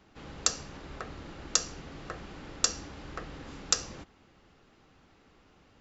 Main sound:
valve